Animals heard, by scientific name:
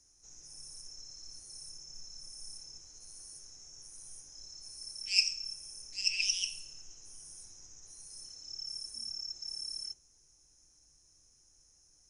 Dendropsophus minutus